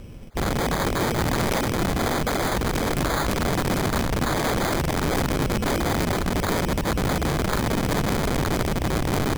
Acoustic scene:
bus